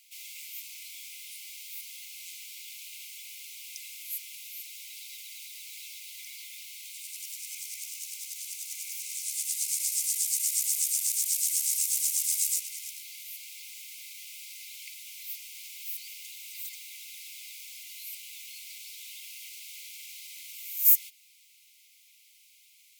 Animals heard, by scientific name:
Poecilimon artedentatus